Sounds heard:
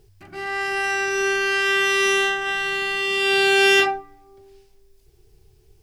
bowed string instrument, musical instrument, music